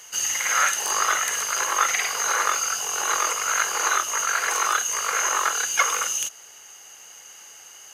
Frogs in Alliagtor Creek at 4am
Frogs, toads, night creatures in a small fresh water creek in Clearwater, Florida. Recorded at 4 a.m. in June